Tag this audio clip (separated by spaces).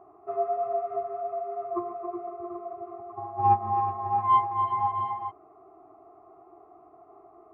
dilation effect experimental high-pitched sci-fi sfx sound spacey sweetener time trippy